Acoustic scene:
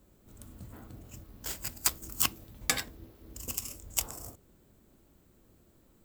kitchen